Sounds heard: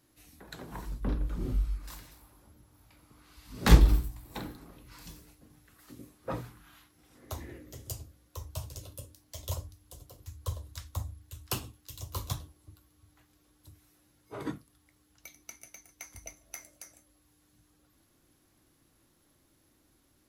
keyboard typing, window open close